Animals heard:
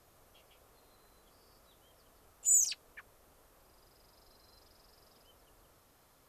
American Robin, Dark-eyed Junco, White-crowned Sparrow